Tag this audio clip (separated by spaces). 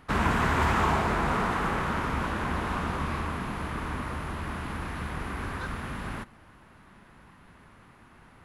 carpark cars motorcycle passing road traffic trafficlight